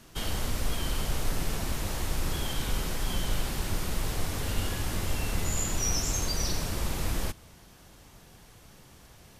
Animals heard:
Blue Jay, Brown Creeper, Hermit Thrush